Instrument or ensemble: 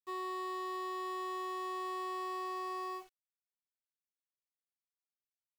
accordion